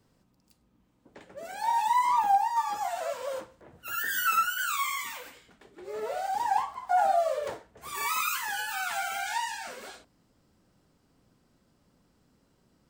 rubbing fingers on waxed table
Recorded on iPhone 12 table painted with chalk paint and coated with wax
strange, noise, rub, fingers, abstract, sound, weird, freaky, squeal